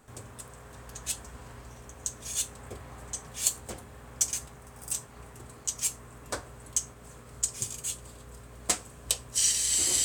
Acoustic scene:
kitchen